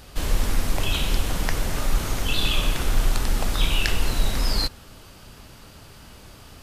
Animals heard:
Black-throated Blue Warbler, Red-eyed Vireo